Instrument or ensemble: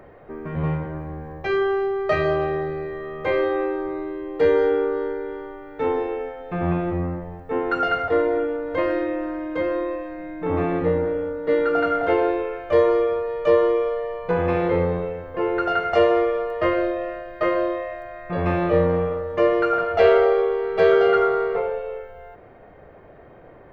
solo piano